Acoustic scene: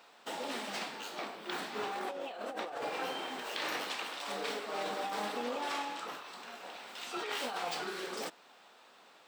crowded indoor